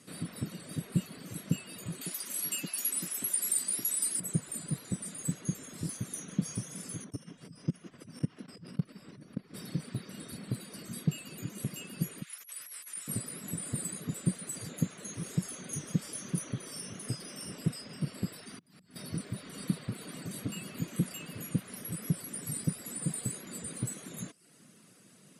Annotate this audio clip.
Skyrim Healing
Made for "Skyrim IRL" from Cyberkineticfilms. This is the main healing sound from Skyrim. Mixed from other sounds, it closely resembles the sound of the spell in the Game
dovah, dovahkiin, dragon, elder, IRL, mage, magic, scrolls, skyrim, spell